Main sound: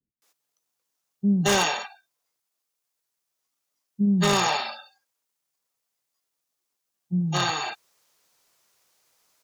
sigh